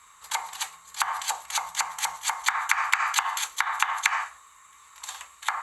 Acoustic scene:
kitchen